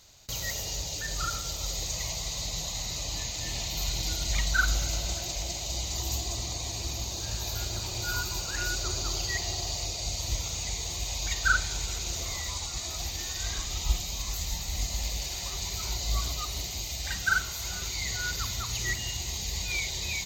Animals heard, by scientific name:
Psaltoda claripennis